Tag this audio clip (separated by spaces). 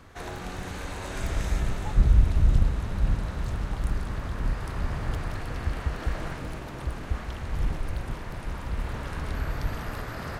Monotonous Traffic Water Wind